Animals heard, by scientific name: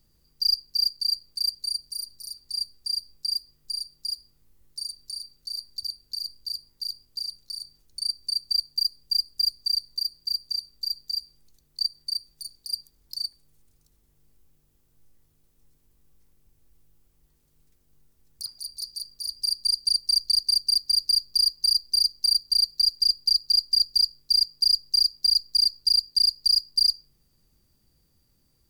Gryllus bimaculatus